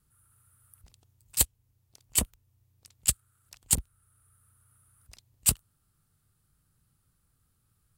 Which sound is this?
lighter burn gas flintstone flint